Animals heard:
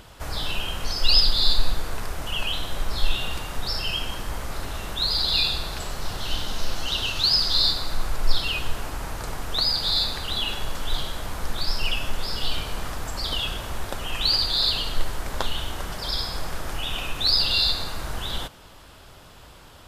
American Robin, Eastern Phoebe, Ovenbird, Red-eyed Vireo